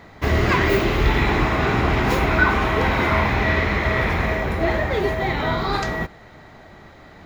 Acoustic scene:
residential area